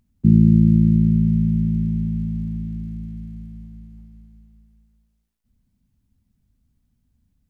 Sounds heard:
bass guitar, guitar, plucked string instrument, musical instrument, music